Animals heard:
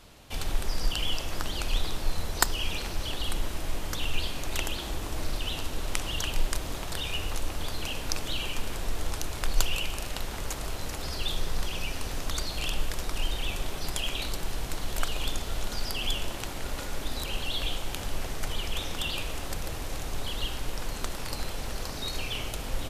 Black-throated Blue Warbler, Red-eyed Vireo